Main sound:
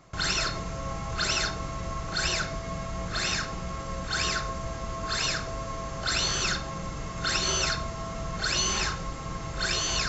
slide rail